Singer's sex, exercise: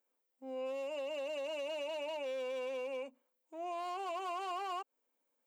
male, long tones